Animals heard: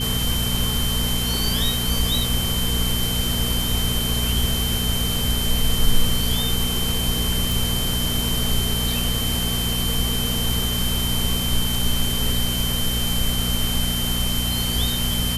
Eurasian Skylark, Hawaii Amakihi